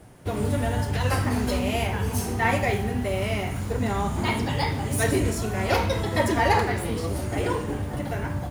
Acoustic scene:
restaurant